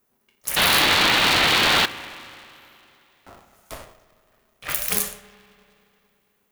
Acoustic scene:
restroom